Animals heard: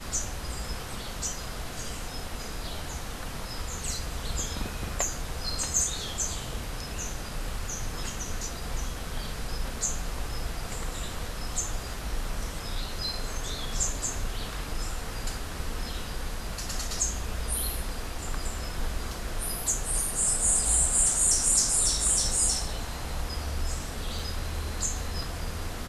Orange-billed Nightingale-Thrush, Rufous-capped Warbler, White-eared Ground-Sparrow